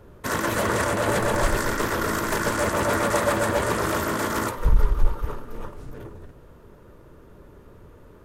Recording of an electric pencil sharpener.